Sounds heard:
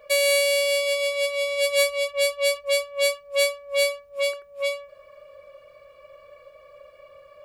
harmonica, musical instrument, music